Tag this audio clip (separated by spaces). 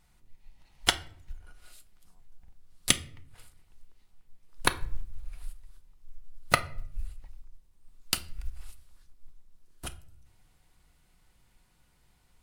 CZ Czech Pansk Panska showel